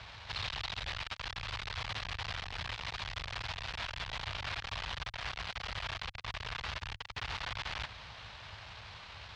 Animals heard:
Ovenbird